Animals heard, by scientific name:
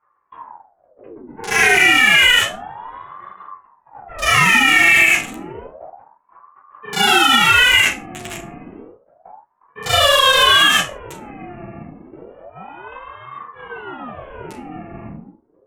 Leptodactylus podicipinus, Physalaemus albonotatus